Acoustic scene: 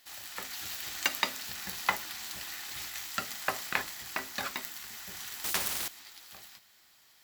kitchen